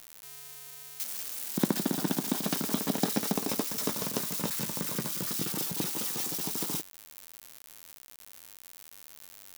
Claws clattering on floor
Sound of claws clattering on a wooden floor